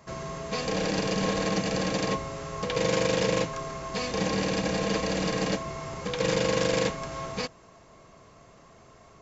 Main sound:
slide rail